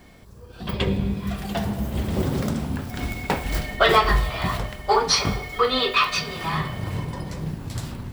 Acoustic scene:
elevator